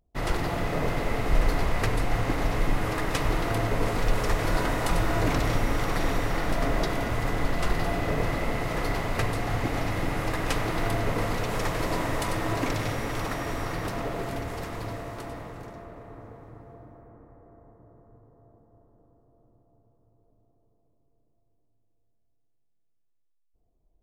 Ambience, Machine Factory, A
An artificially created ambience of some sort of industrial mechanized factory. The sound was constructed using a combination of sounds from my "Samsung MultiXPress Printer" pack with reverb added in Audacity.
An example of how you might credit is by putting this in the description/credits:
The sound was recorded using a "H1 Zoom recorder" and edited on 26th September 2016.
ambiance, machines, factory, printers, printer, ambience, machinery, machine, industrial